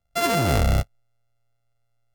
Pieces to create a tape slowdown effect. Recommend combining them with each other and with a record scratch to get the flavor you want. Several varieties exist covering different start and stop pitches, as well as porta time. Porta time is a smooth change in frequency between two notes that sounds like a slide. These all go down in frequency.